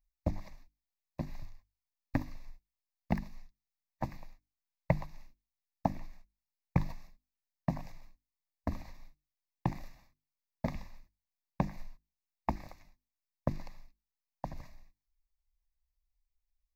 Footsteps Mountain Boots Rock Walk Sequence Mono
Footsteps Walk on Rock (x20)- Mountain Boots.
Gear : Rode NTG4+
boots, foot